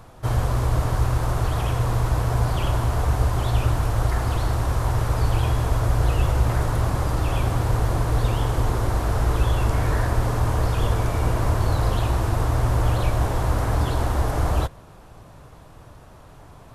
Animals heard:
Red-eyed Vireo